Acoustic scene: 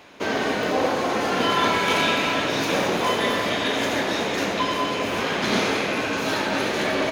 subway station